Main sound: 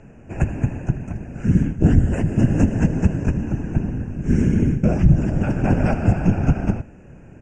laughter